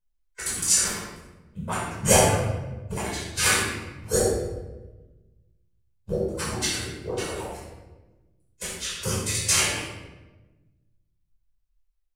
Just want some justice for insectoids. Did a couple more insectoid speeches. This one is normal, the other has reverses in it to sound scarier.
•√π÷¶∆°^